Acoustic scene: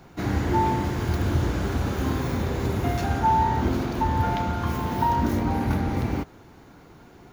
street